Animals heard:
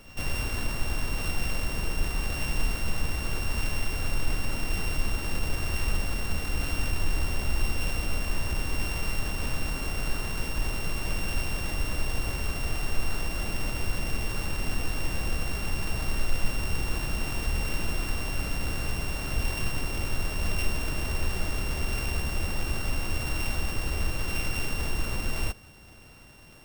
Red-eyed Vireo